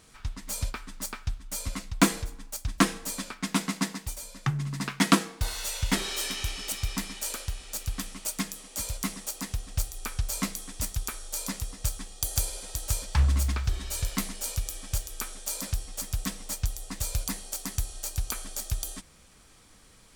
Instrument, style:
drum kit, jazz